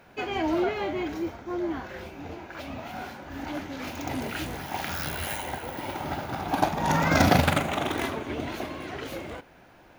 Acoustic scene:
park